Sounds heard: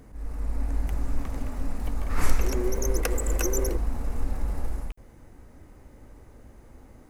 printer, mechanisms